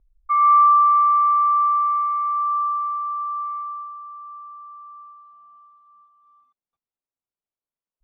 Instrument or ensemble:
hand chimes